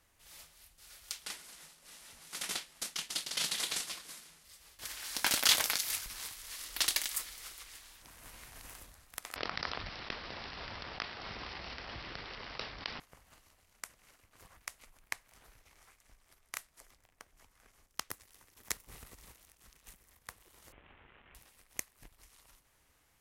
Noise of a special protection envelope (this envelope contains a little bubbles and one can crack it so it sound like fireworks)